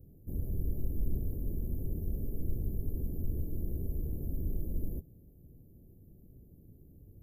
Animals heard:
Red-eyed Vireo